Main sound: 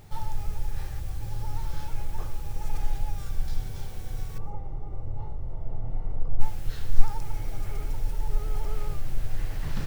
mosquito